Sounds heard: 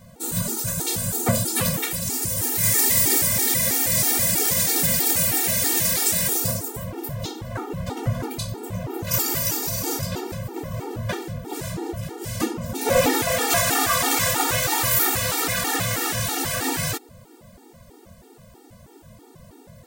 running water, toilet flushing